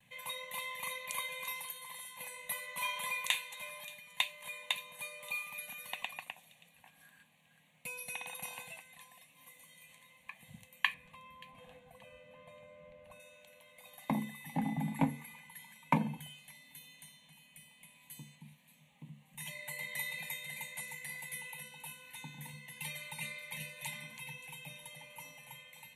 Ding Ding Ding
A metallic dinging sound coming from a small hammer attached to a board of strings. This is a chime-like decoration on a door that makes a nice musical sound when played with.
ding, train, percussion, hitting, incoming, strings, metal